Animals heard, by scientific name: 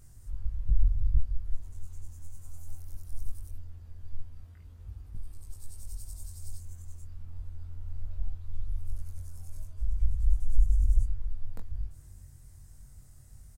Pseudochorthippus parallelus